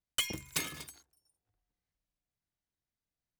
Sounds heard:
shatter, glass